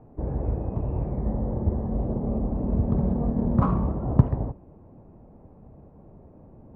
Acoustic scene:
park